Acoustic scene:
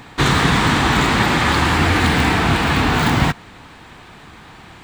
street